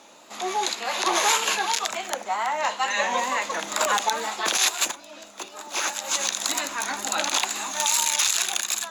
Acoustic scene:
crowded indoor